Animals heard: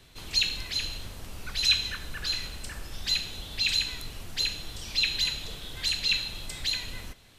American Robin, White-breasted Nuthatch